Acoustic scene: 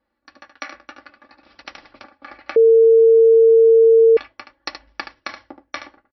kitchen